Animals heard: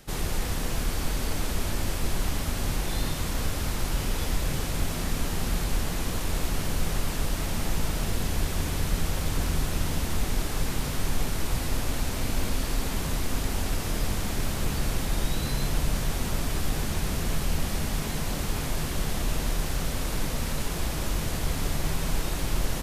Eastern Wood pewee, Hermit Thrush